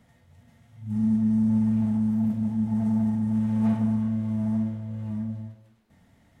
Queneau Grince Chaise Table 05
frottement grincement d'une chaise sur le sol
desk, classroom, drag, table, floor, chair